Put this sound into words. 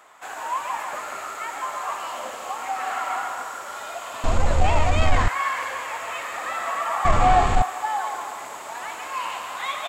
Recorded across the pond from a summer day-camp.